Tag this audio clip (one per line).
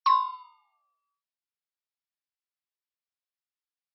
Percussion
Abstract
Short
Agogo
Oneshot